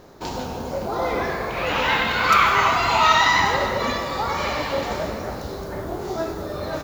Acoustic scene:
park